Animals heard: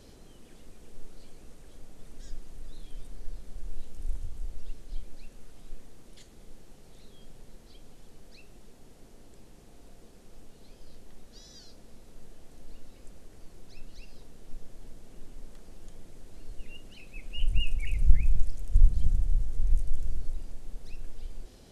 Hawaii Amakihi, Red-billed Leiothrix